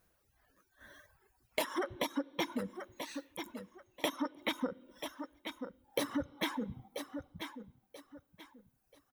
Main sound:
cough